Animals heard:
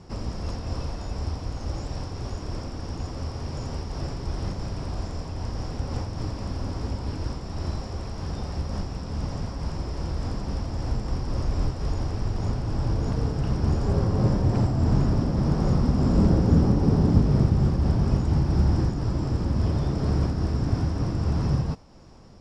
Cedar Waxwing